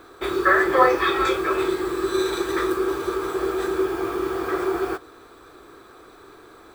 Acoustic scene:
subway